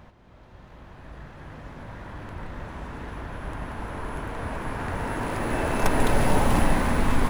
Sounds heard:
car passing by, car, motor vehicle (road), vehicle